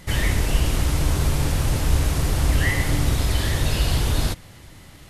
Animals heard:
Veery